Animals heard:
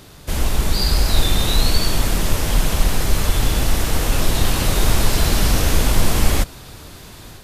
Black-throated Blue Warbler, Eastern Wood pewee